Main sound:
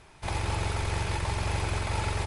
motorcycle